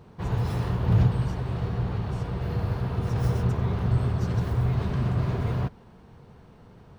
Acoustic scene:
car